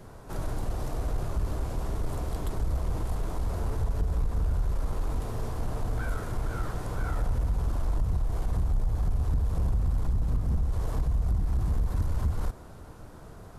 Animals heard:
American Crow